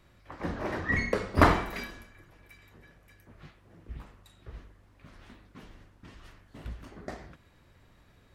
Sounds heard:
footsteps, window open close